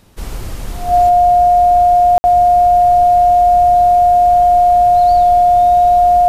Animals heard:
Eastern Wood pewee